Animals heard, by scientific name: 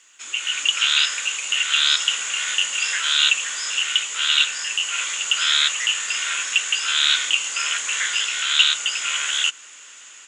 Leptodactylus latrans, Scinax perereca, Sphaenorhynchus surdus